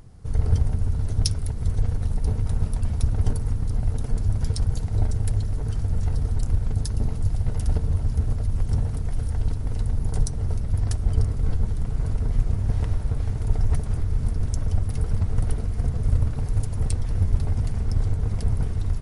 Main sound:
fire